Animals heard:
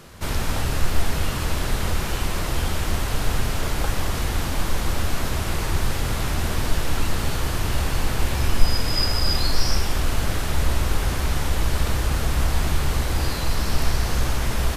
Black-throated Blue Warbler, Black-throated Green Warbler